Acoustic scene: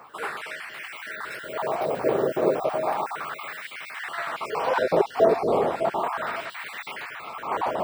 subway